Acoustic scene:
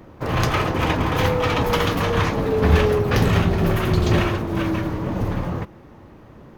bus